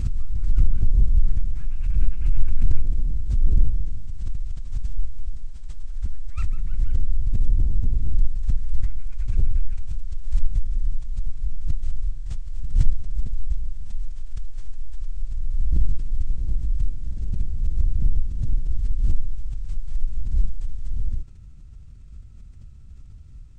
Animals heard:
Band-rumped Storm-Petrel